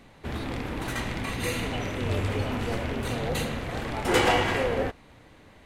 Airport Ambiance sounds including chatter, walking, and general airport announcements. Recorded at McCarran International Airport, Las Vegas, Nevada, United States. Record Date: 15-MAY-2010
airlines, airport, ambiance, american, announcement, atmosphere, call, calls, chatter, clanging, cleaning, craft, dishes, echo, field-recording, flight, footsteps, international, las, mccarran, messages, nevada, noise, sounds, talking, vegas, voices, walking